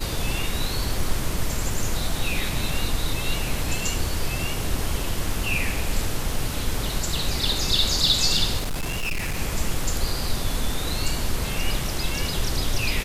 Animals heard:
Black-capped Chickadee, Eastern Wood pewee, Ovenbird, Red-breasted Nuthatch, Veery, Yellow-rumped Warbler